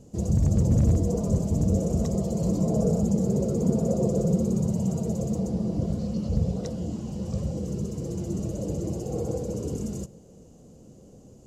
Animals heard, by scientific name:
Tettigettalna argentata